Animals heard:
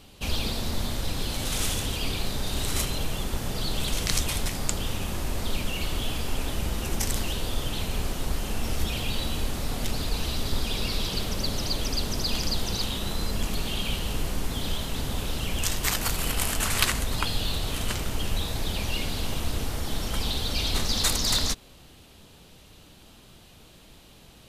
Chestnut-sided Warbler, Eastern Wood pewee, Ovenbird, Red-eyed Vireo